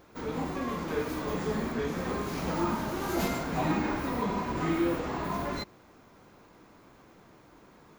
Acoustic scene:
crowded indoor